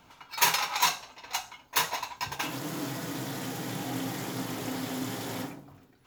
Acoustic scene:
kitchen